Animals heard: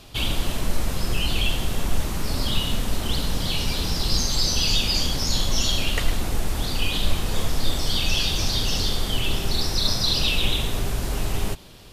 Indigo Bunting, Mourning Warbler, Ovenbird, Red-eyed Vireo